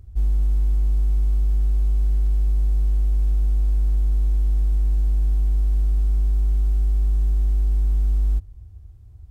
ECU-(A-XX)82
Engine Control Unit ECU ATV Trail Running Type Triphase Fraser Lens Raspberry Amstrad CPC Chipset Tune Echo Wavelength Iso Synchronous Whirlpool Power Battery Jitter Grid Way ICU Ad Hoc
Ad, Amstrad, ATV, Battery, Chipset, Control, CPC, Echo, ECU, Engine, Fraser, Grid, Hoc, ICU, Iso, Jitter, Lens, Power, Raspberry, Running, Synchronous, Trail, Triphase, Tune, Type, Unit, Wavelength, Way, Whirlpool